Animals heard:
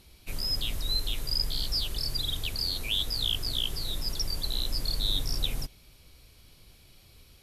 Eurasian Skylark